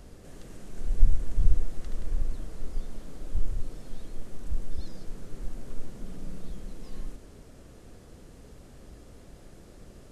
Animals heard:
Hawaii Amakihi